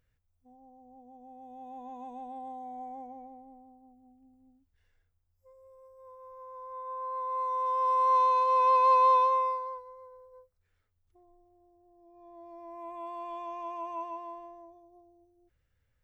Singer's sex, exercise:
male, long tones